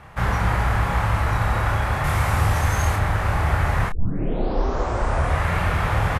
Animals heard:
Black-capped Chickadee